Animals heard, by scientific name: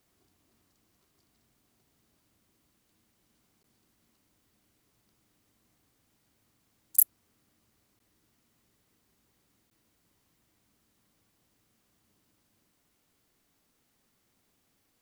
Pholidoptera griseoaptera